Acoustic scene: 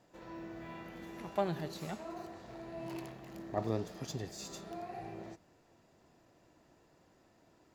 cafe